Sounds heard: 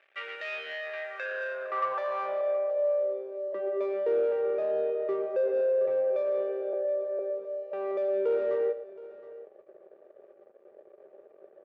guitar, plucked string instrument, musical instrument, music